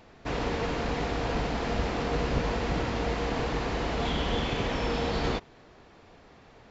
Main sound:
fan